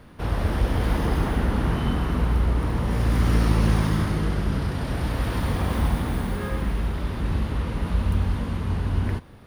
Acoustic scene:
street